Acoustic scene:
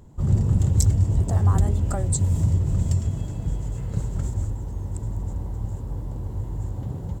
car